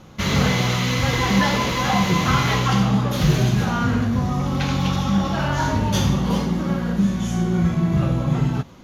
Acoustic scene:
cafe